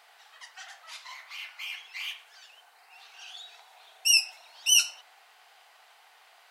Parrots Lorikeets
The (noisy) sound of a couple of Rainbow Lorikeets (Trichoglossus haematodus) eating sunflower seeds from a feeder hung in a tree in my back yard. They were fending off some Rosella parrots who got there first. So these are the territorial/aggressive sounds of the Lorikeet, not much different from the happy/friendly Lorikeet :)
trichoglossus-haematodus, noisy, bird, h-moluccanus-subspecies, screech, avian, australian, squak, t, lorikeet, parrot